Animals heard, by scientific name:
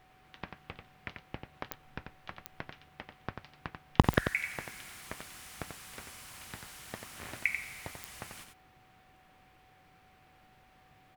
Cyrtaspis scutata